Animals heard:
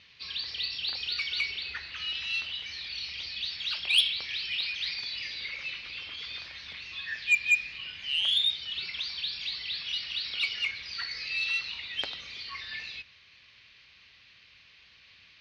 Hawaii Amakihi, Iiwi, Red-billed Leiothrix